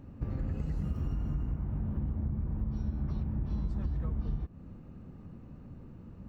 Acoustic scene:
car